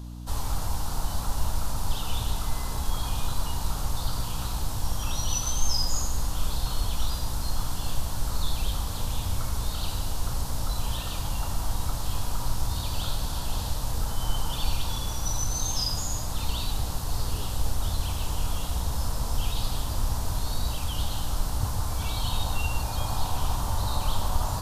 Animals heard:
Black-throated Green Warbler, Hermit Thrush, Red-eyed Vireo